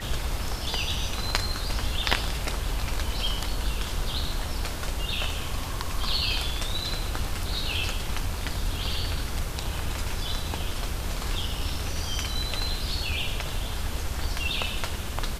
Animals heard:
Black-throated Green Warbler, Eastern Wood pewee, Red-eyed Vireo